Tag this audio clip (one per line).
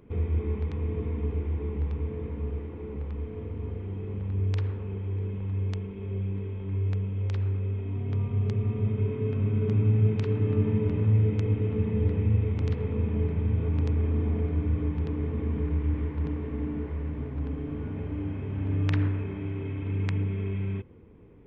creepy
dark
echo
eerie
glitch
singing
spooky
vocal
voice